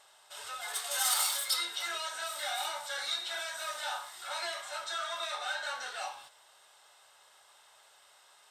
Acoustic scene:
crowded indoor